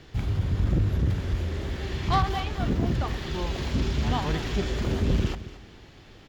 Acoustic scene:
street